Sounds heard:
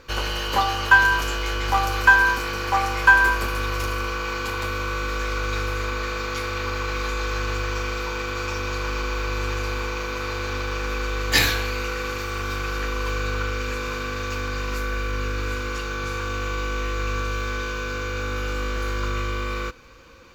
coffee machine, keyboard typing, phone ringing